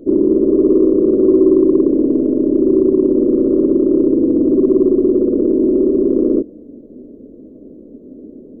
Made from scratch in Audacity. Started with a generated 'pluck' and expanded from there. I think it has a bit of Doctor Who TARDIS interior background sound effect about it.
hum, space-ship-interior